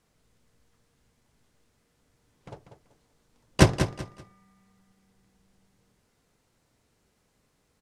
car hood close
this is a recording of a 2000 Buick Lesabre having its hood shut.
car, hood, engine